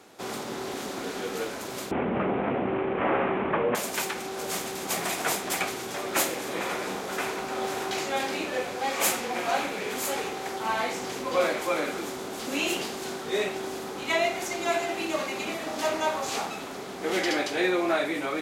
Ambient in a kitchen in a restaurant in Spain, that includes cutlery, appliances, cutting, chopping and frying with some air conditioning